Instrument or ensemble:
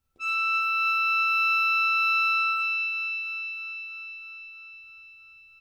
accordion